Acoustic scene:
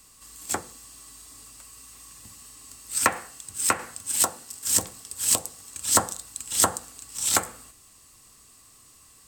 kitchen